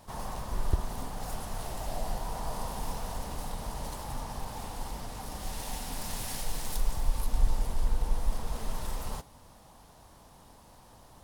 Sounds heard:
wind